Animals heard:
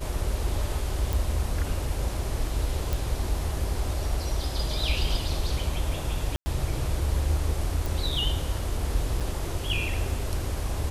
Great Crested Flycatcher, Northern Waterthrush, Yellow-throated Vireo